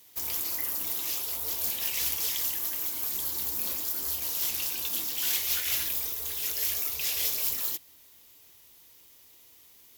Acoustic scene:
restroom